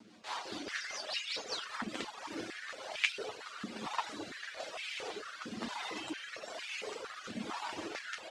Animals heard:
American Crow, Blackburnian Warbler, Chestnut-sided Warbler, Eastern Wood pewee, Wood Thrush